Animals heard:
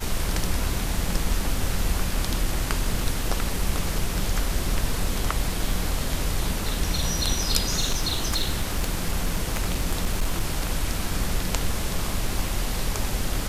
Black-throated Green Warbler, Ovenbird